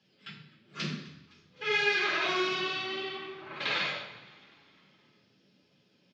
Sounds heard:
squeak, door, domestic sounds and home sounds